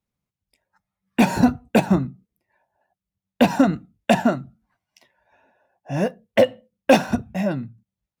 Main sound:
cough